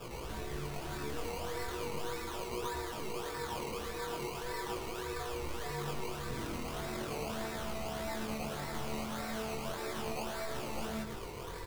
Tension building intro
A little tension build-up I made for a friend of mine
Classical, Intro, Orchestral, String, Strings, Tension, Timpani, Violin